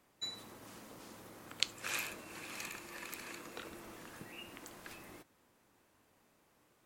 A fishing reel being reeled in and the break giving resistance when the line is tugged on.
sfx, reel, fishing-reel, fishing, fishing-rod, OWI, sound-effect